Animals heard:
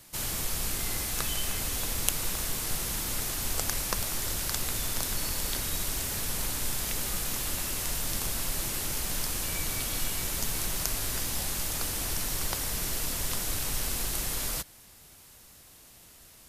Black-throated Blue Warbler, Hermit Thrush